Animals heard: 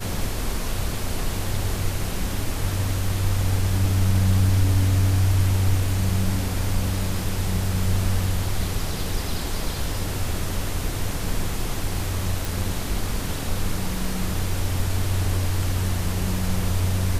Ovenbird